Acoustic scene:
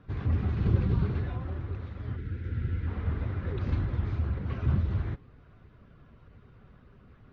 bus